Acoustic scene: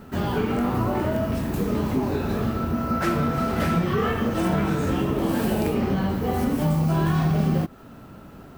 cafe